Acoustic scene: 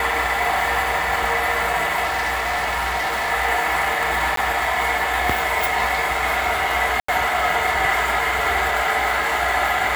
restroom